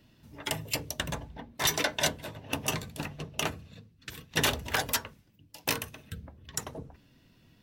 Some Foley i did for a tv-production.
For professional Sounddesign/Foley just hit me up.